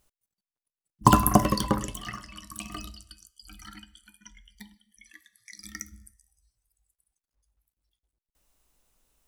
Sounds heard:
fill (with liquid), liquid